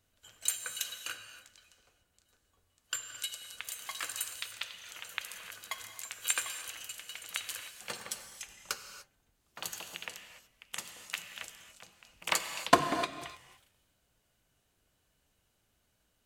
Recoreded with Zoom H6 XY Mic. Edited in Pro Tools.
An old chandelier with funky construction shaking. Could be used to imitate an earthquake or something like that.